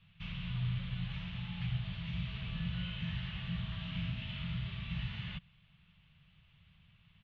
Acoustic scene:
cafe